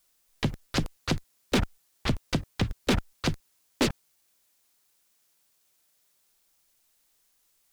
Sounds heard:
scratching (performance technique), musical instrument, music